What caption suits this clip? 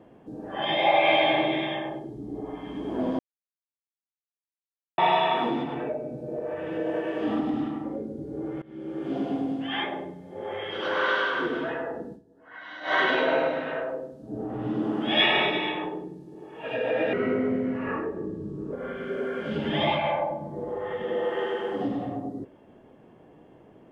alien corridors
a lo fi trundle down the corridor of an 50s alien vessel.
50s, alien, alien-effects, alien-fx, b-movie, drone, lo-fi, sci-fi, spaceship